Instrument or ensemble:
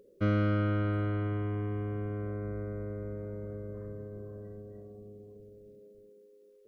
harpsichord